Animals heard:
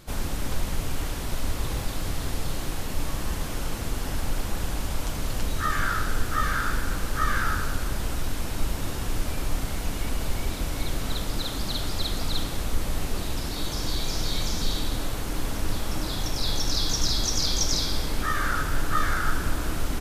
American Crow, Ovenbird